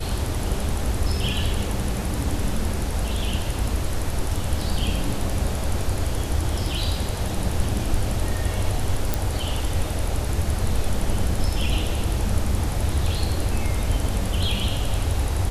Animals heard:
Eastern Wood-Pewee, Red-eyed Vireo